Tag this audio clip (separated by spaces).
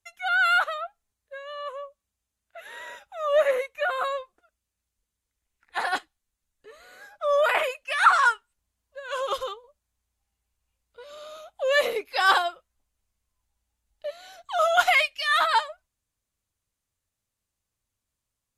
voice sad wake emotional tears up female crying acting scared no hurt whisper upset worried